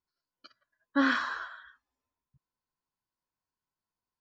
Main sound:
sigh